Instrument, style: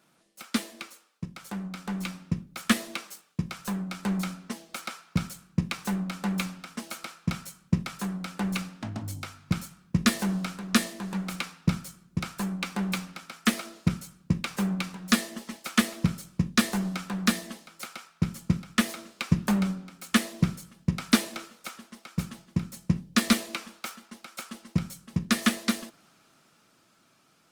drum kit, afrocuban